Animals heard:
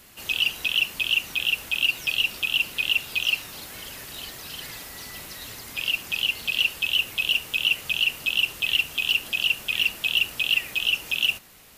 Yellow-breasted Apalis